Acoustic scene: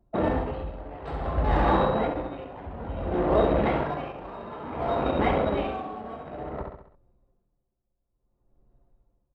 subway station